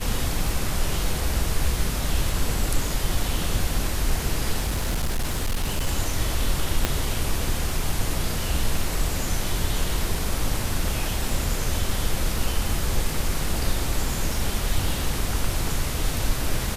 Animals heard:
Black-capped Chickadee, Red-eyed Vireo